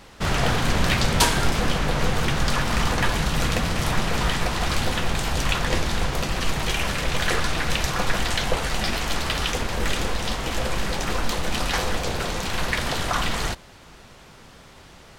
Thunderstorm in Phoenix Arizona. The rain from the roof is being collected in a large plastic container, which is why its so loud. Recorded on an Edirol R4 using Rode NT4.